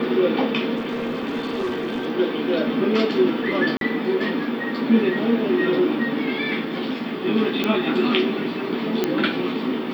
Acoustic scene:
park